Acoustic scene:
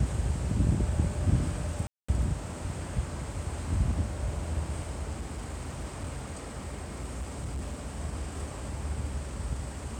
street